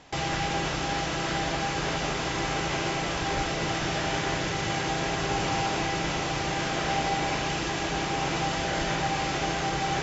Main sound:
fan